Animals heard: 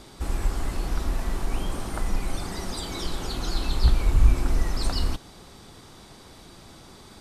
House Wren